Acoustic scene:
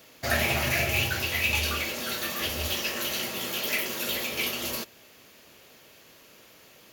restroom